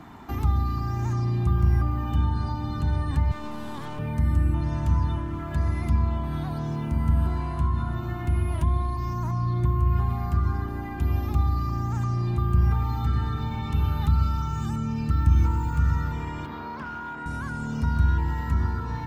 Loopable. Composed, mixed and mastered overnight. Good for adventure games etc.
For "derivatives" (in which we've used other people's sounds) find the links to check the original author's license.